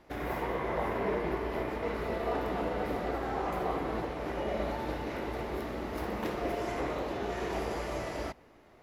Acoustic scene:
subway station